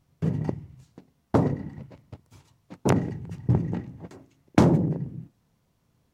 Vent Crawling
A simulation of the noise someone might make crawling through a vent.
-ME Studios
Action, Clang, Crawl, Metal, Steps, Vent